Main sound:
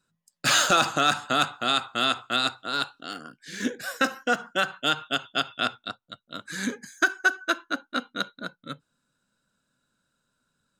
laughter